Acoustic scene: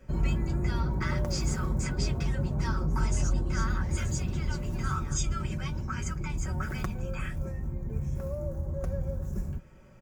car